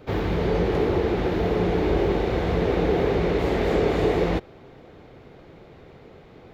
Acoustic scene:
subway